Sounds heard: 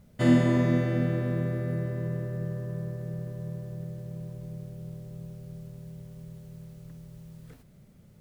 acoustic guitar, strum, guitar, plucked string instrument, musical instrument, music